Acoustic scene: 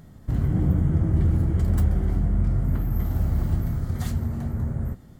bus